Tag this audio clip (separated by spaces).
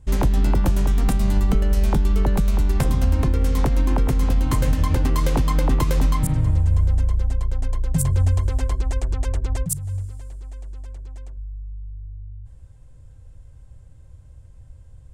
You marvelous title mixed editing animation track can drum flash use intro acidpianosnarekick A